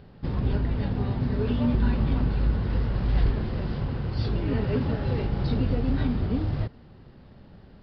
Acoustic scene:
bus